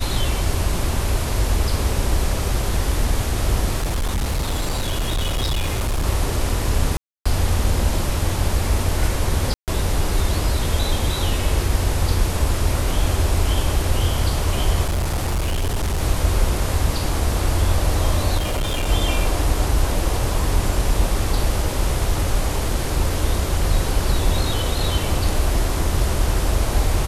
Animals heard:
Eastern Phoebe, Veery